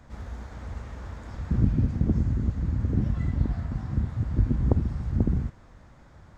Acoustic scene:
residential area